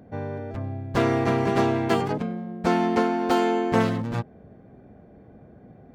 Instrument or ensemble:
acoustic guitar